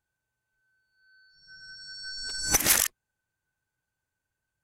Reverse Sound Effect
Here is one of the three sound I created with one of "Zott820's" sounds "Cash Register Purchase", which you can find in some of my packs.
Gothic, Scary, Ghost, Reverse, Sinister, Spooky, Goth, Fearful, Sound-Effect, Nightmare, Alien, Zott820, Terror, Frightful, Fear, Unreal, Dramatic, Halloween, Fade-In, Frightening, Eerie, Horror, Threatening, Haunted, Slender-Man, Terrifying, Evil, FX, Bell